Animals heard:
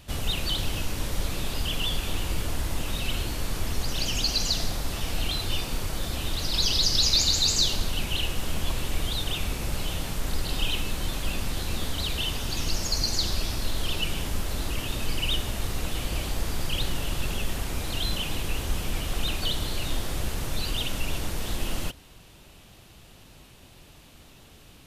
Chestnut-sided Warbler, Eastern Wood pewee, Red-eyed Vireo